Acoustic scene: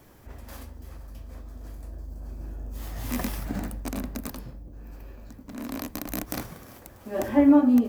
elevator